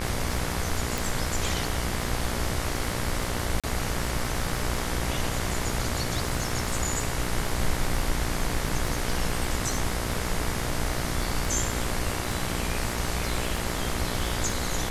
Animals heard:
Crimson-fronted Parakeet, Rufous-capped Warbler